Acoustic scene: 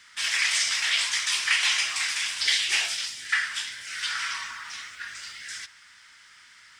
restroom